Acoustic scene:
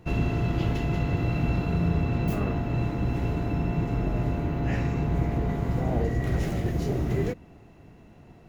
subway